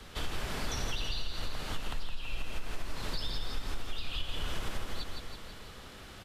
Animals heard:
Red-eyed Vireo